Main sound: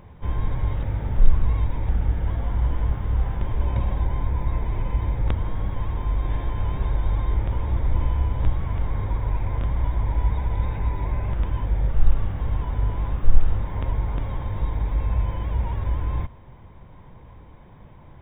mosquito